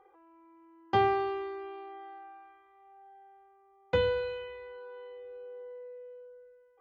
A minor Aeolian New without octaves
a, aeolian, minor, new